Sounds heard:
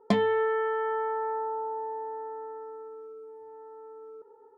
acoustic guitar, guitar, plucked string instrument, musical instrument, music